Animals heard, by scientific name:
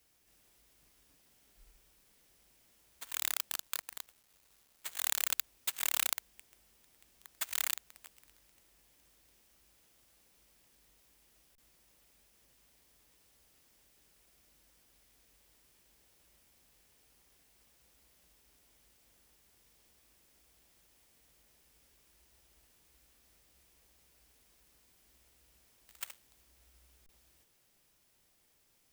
Omocestus petraeus